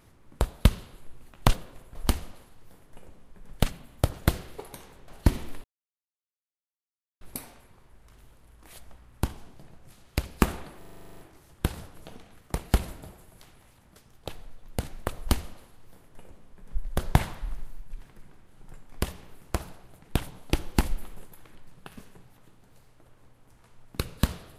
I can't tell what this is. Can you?
boxing with bag
Boxing with training bag in gym. this is a solo boxer practicing in a large room recorded with a zoom H4n used as you want.